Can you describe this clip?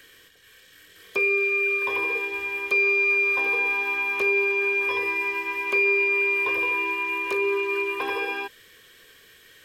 Antique table clock (probably early 20th century) chiming seven times.